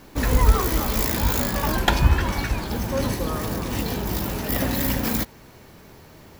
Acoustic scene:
park